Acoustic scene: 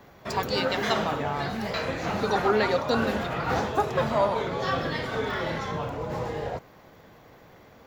restaurant